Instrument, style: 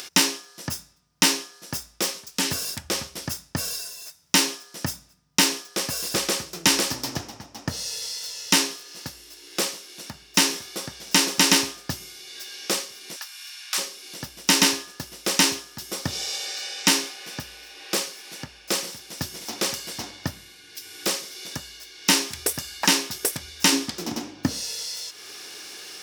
drum kit, funk